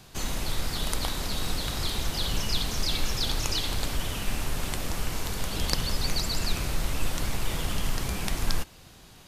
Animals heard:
Black-and-white Warbler, Chestnut-sided Warbler, Ovenbird, Rose-breasted Grosbeak, Wood Thrush